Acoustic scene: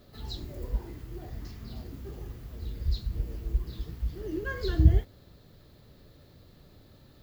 park